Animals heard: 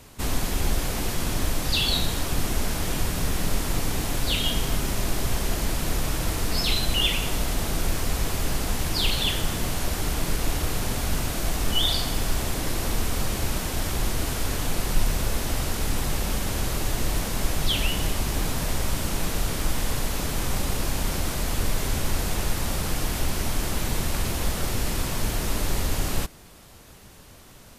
Blue-headed Vireo